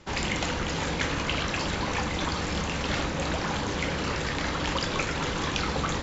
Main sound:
pump